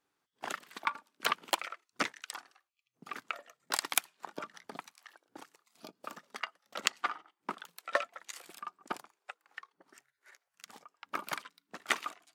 SFX wood stone floor walking trample pile
SFX, wood, fall, pile, bunch, stone floor, drop, falling, hit, impact
SFX, pile, impact, falling, bunch, drop, floor, fall, wood, stone, hit